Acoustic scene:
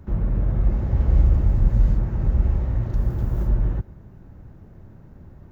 car